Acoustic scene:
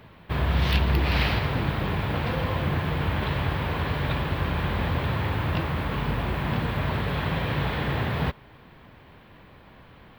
residential area